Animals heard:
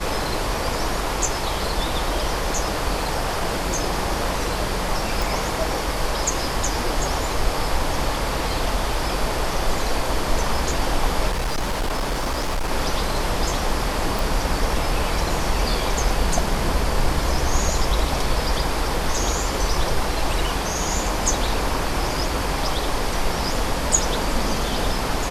Buff-throated Saltator, Rufous-capped Warbler